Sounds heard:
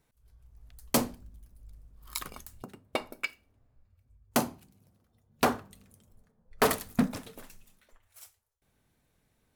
wood